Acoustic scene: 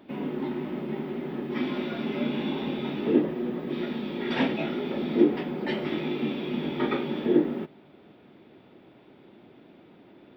subway